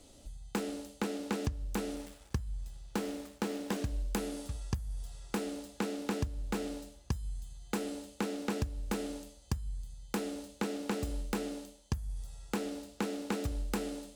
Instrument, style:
drum kit, rock